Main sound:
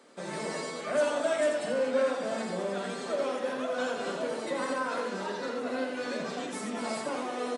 singing